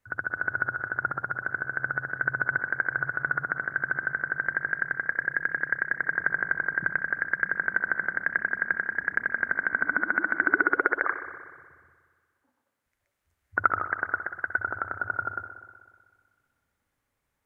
Bubbles 2mm
A hydrophone recording of air bubbles being blown through a Plastic tube underwater.Title denotes diameter of tube.This one was made with an old syringe without a needle. DIY Panasonic WM-61A hydrophones > FEL battery pre-amp > Zoom H2 line-in.
bubble, bubbling, water, submerged, hydrophone, bubbles, underwater